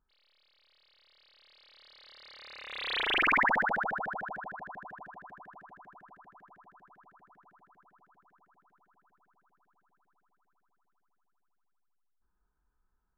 Weird Spaceship
A weird little Spaceship fly by I made using a tone sweep and Doppler shift. enjoy :)